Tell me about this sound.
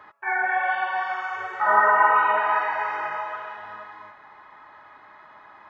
Synth Lead line with a sci-fi feel to it
drum-and-bass, lead, synth